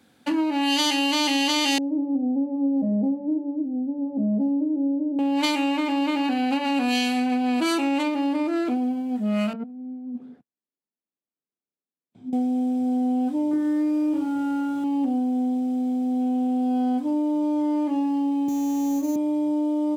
arousal-high-low
Armenian themes by Duduk - Armenian double-reed wind instrument
Recorder: Zoom H4n Sp Digital Handy Recorder
Studio NICS - UNICAMP
armenia, duduk, tema